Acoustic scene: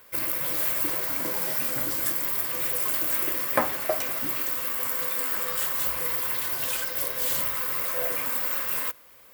restroom